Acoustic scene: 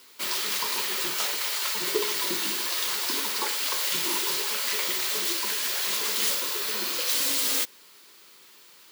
restroom